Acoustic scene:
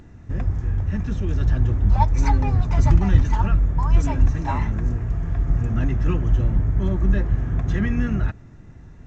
car